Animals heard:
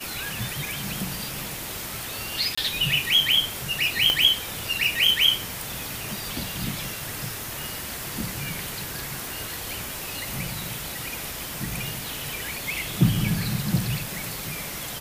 African Paradise-Flycatcher